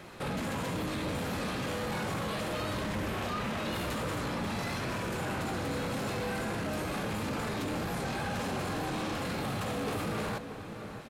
Tokyo - arcade center floor 2 CsG
japan, sega, tokyo, ambience, arcade